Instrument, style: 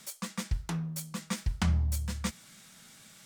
drum kit, latin